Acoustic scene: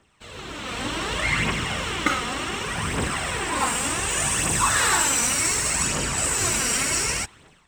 residential area